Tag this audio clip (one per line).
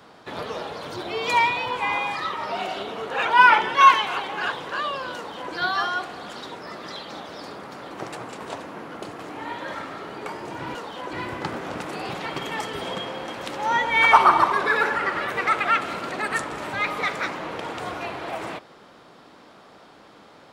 childs
playground